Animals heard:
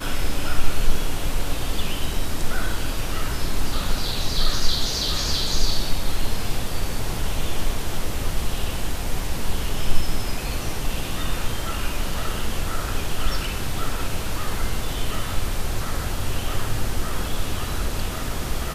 American Crow, Black-throated Green Warbler, Ovenbird, Red-eyed Vireo, Winter Wren